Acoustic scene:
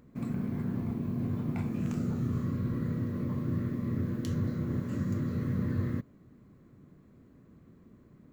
restroom